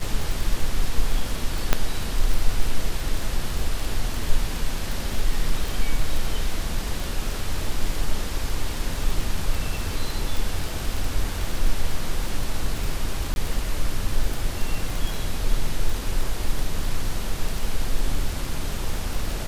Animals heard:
Hermit Thrush